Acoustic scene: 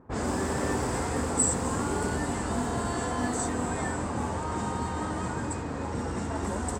street